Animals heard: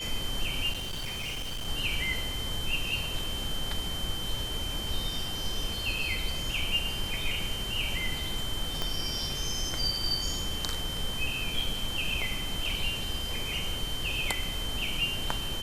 American Robin, Black-throated Green Warbler, Hermit Thrush